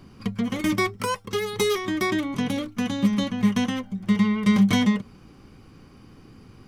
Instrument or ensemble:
acoustic guitar